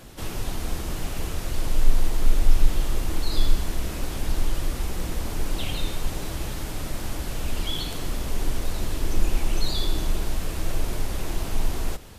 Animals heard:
Blackburnian Warbler, Blue-headed Vireo